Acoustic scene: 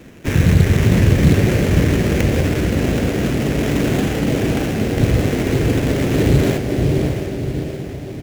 street